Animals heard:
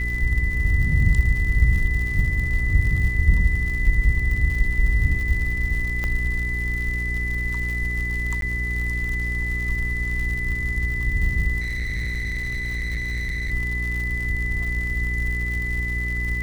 Canada Goose